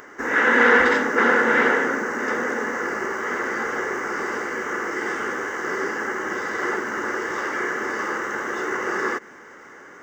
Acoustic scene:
subway